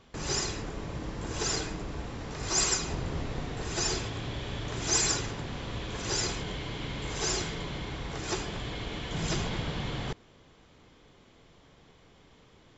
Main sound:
slide rail